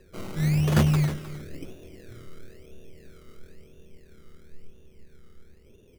Cuckoo Clock, Breaking Down, A
Using one of my cuckoo clock recordings, I played it multiple times, each at a slower speed than the last, giving the impression of it breaking.
An example of how you might credit is by putting this in the description/credits:
The sound was recorded using a "H1 Zoom recorder" on 5th December 2017, also with Kontakt and Cubase.
clockwork, mechanical, clock, down, breaking, machine, tick, cuckoo, break